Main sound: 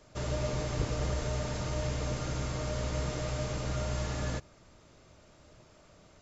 fan